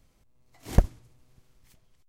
Cutting the Roll Paper
Cutting the paper of the toilet roll paper in the restroom. It is a sound that has required a major gain. It has been recorded with the Zoom Handy Recorder H2 in the restroom of the Tallers building in the Pompeu Fabra University, Barcelona. Edited with Audacity by adding a fade-in and a fade-out.
campus-upf, cut, paper, rollpaper, university, WC, zoomH2handy